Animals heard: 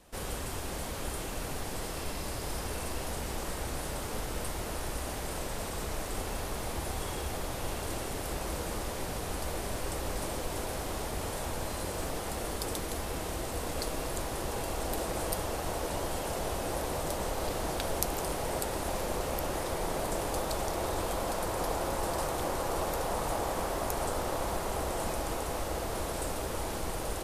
Red-breasted Nuthatch